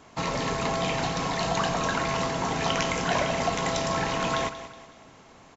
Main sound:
pump